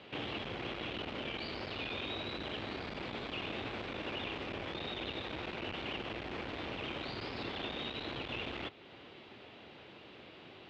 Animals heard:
Eastern Wood-Pewee, Red-eyed Vireo